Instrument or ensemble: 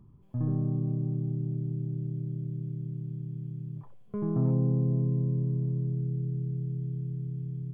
electric guitar